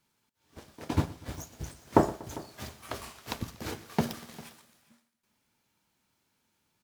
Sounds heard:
run